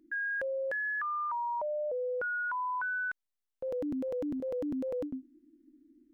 GLISIC Marijana 2020 2021 telephone
At the beginning, I added short tones with frequencies ranging from 300 hz to 1700 hz to make the sounds of the composition of a number then
I added 4 frequencies starting from the highest with 523,26 hz and 496,69 hz to the lowest with 294,33 hz and 261,63 hz that I copied and pasted 4 times. At each first frequency I added reverb and at the last one I added echo to give the impression of a telephone ringtone
I added a closing fondue.
call, composing, number, phone, ring, telephone, tone